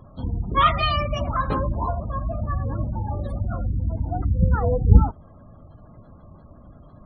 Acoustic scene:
park